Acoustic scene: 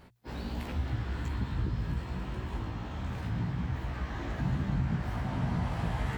street